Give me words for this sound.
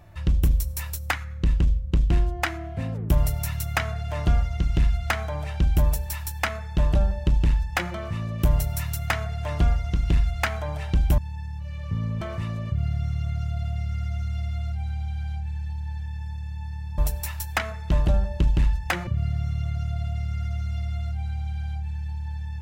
Hip Hop BACKGROUND
Made sound with Magix Music Maker. This is a very laid back sound. It may be too long.